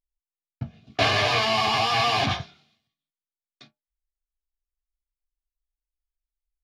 Dist skrik
A scream with distortion